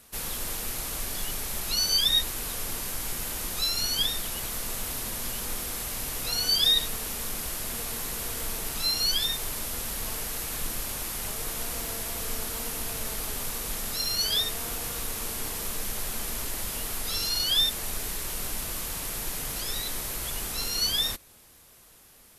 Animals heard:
Hawaii Amakihi